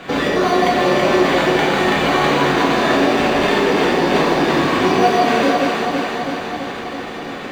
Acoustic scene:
restaurant